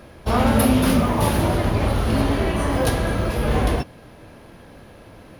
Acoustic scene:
crowded indoor